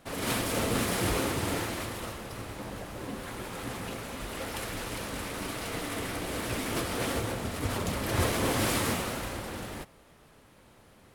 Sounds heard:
waves and surf, ocean, water